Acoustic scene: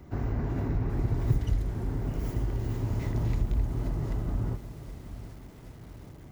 car